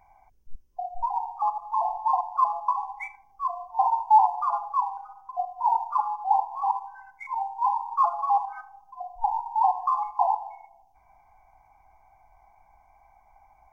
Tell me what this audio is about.
Bird1 Robot
This sound was originally a bird recording that was EQ'd to isolate the bird and remove background noise. Then, using various effects, the sound was edited to create this. Sounds like a robot similar to a Star Wars droid.
Bird, Effects